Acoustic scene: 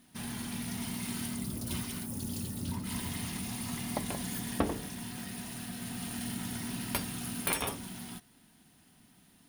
kitchen